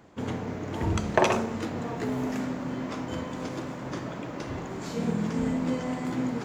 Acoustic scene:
restaurant